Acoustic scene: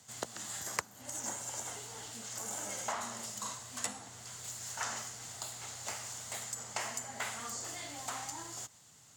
restaurant